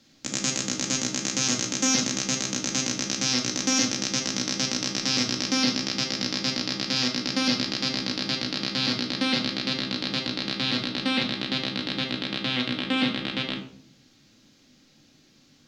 TB303 Made with Acid machine 130BPM